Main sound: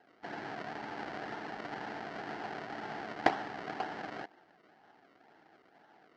valve